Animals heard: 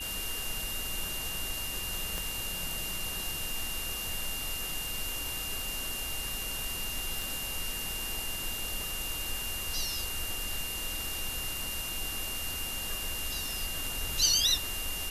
Erckel's Francolin, Hawaii Amakihi